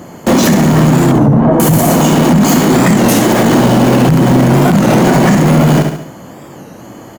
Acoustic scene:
cafe